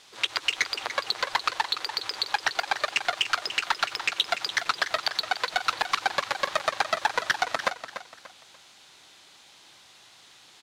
I basically recorded and edited the sound with Audacity; this is most likely a sound from either a waveform sound generator or an analog synthesizer. I edited it by resampling, using Leveler, Amplify, Equalization, and Noise Removal. These may sound kind of eerie and annoying, depending on your opinions. Be careful - you may need to watch out for excessively high frequencies, and if you are listening with the volume turned up too high when listening to it, it'll damage your hearing! Same thing with the high frequencies!